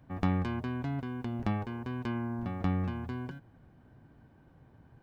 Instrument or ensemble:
acoustic guitar